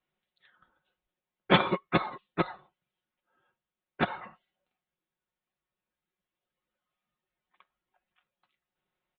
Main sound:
cough